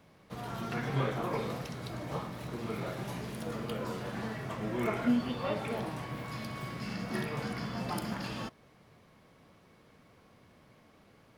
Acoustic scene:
crowded indoor